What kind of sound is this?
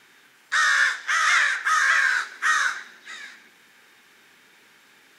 These crows were going crazy in my Los Angeles neighborhood, so I had to record them.
Recorded with: Sanken CS-1e, Sound Devices 702t